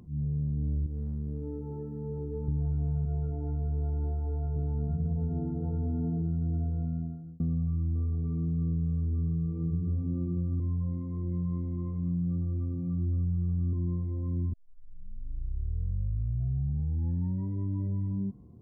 pad loop 0061 100bpm
pad soundscape loop 100bpm
100bpm, loop, pad, soundscape